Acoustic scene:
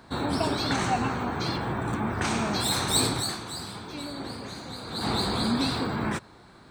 park